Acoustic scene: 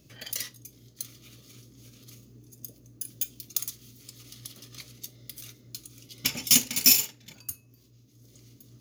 kitchen